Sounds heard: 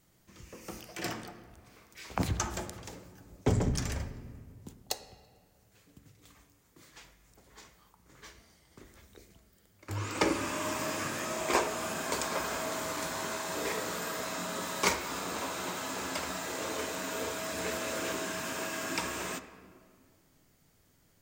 door open close, footsteps, light switch, vacuum cleaner